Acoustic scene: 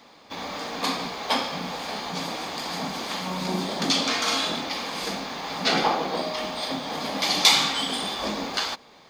cafe